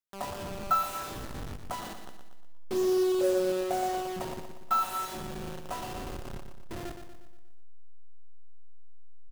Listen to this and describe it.
Piano loops 005 octave up long loop 120 bpm
samples, simple